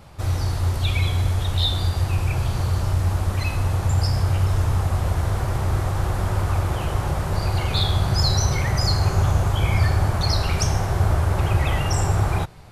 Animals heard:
Gray Catbird